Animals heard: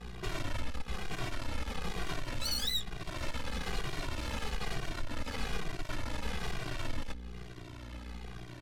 Hawaii Amakihi